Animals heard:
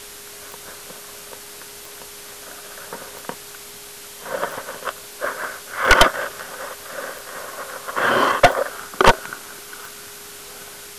Hawaii Akepa